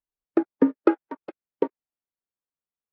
JV bongo loops for ya 1!
Recorded with various dynamic mic (mostly 421 and sm58 with no head basket)
bongo, congatronics, Unorthodox, loops, samples, tribal